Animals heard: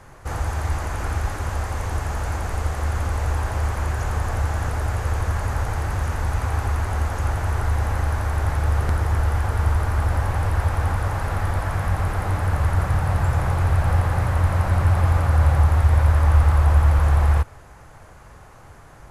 Northern Cardinal